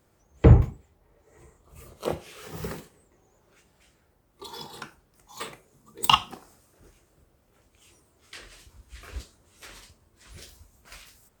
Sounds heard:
footsteps, wardrobe drawer open close